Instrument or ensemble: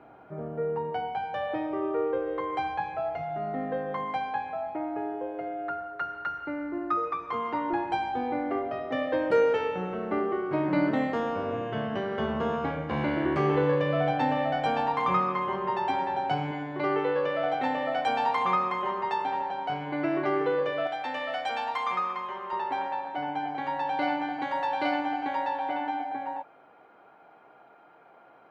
solo piano